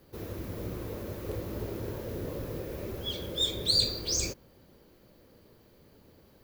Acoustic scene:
park